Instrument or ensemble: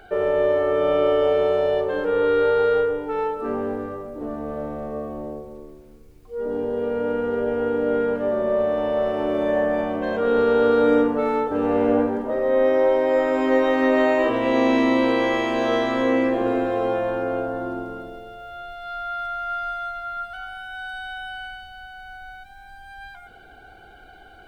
wind octet